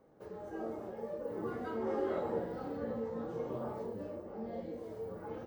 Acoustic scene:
crowded indoor